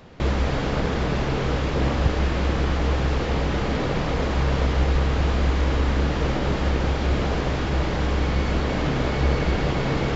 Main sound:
fan